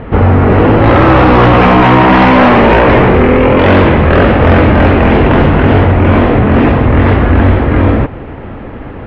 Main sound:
motorcycle